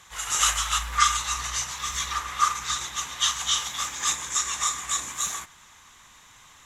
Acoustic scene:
restroom